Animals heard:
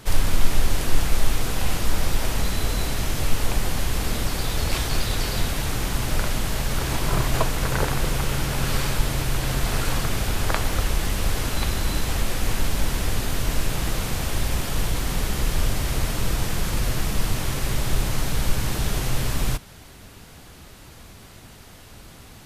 Black-throated Green Warbler, Ovenbird